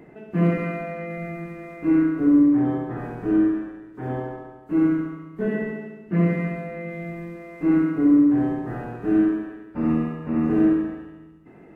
Music Classic Horror Tune vers.3
A music effect I made on my piano. The 101 Sound FX Collection.
piano, tune